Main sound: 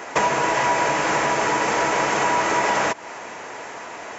fan